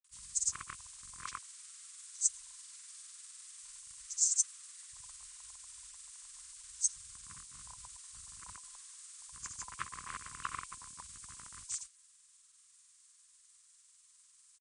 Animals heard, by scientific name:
Parasteropleurus martorellii